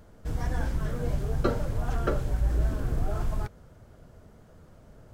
20070616 040101 jakarta sunda kepala haven
Kepla harbour in Jakarta, Indonesian people loading 50 kg cement bags onto a boat. Java, Indonesia.
- Recorded with iPod with iTalk internal mic.
field-recording, harbour